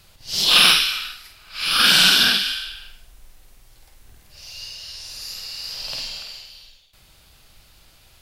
snakey woman
snakey, serpant, spit, hiss, breath, angry, evil